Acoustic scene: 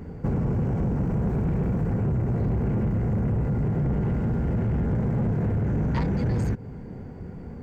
subway